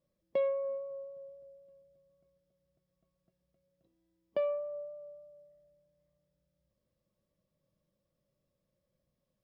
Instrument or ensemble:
electric guitar